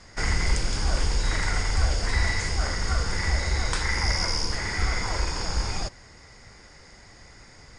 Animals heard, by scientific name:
Boana albopunctata, Physalaemus cuvieri